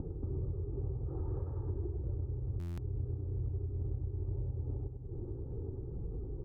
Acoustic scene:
bus